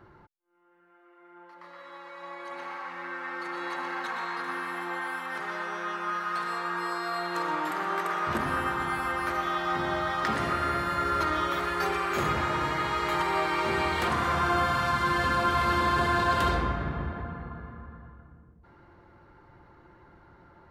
Riser #42 - Medieval / Witcher
Historic, Cinematic, Medieval, Orchestral, Score, Historical, Melody, Choir, Hurdy-Gurdy, Percussion, Soundtrack, Balkan, Witcher, Battle, Balkan-Choir, Music, Trailer, Action, War-Drums, Movie, Game, Epic, Riser, Drums, Fantasy, Instrumental, HurdyGurdy, Film